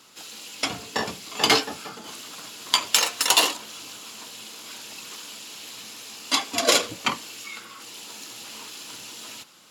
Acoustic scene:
kitchen